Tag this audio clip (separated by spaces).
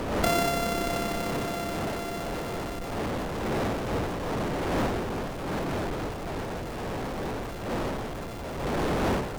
arch Balloon brick burst castlefield echo focus manchester